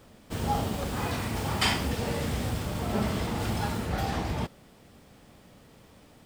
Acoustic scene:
cafe